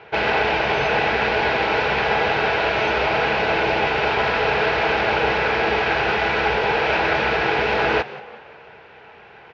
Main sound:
fan